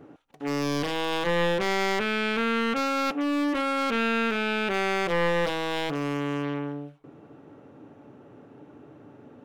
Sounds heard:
wind instrument and woodwind instrument, musical instrument, music